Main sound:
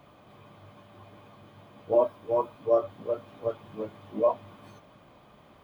cough